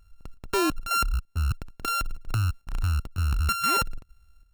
MS10-rhythmic toms clicks
Korg MS04 modulating a MS10.
MS04, analog, Korg, synthesizer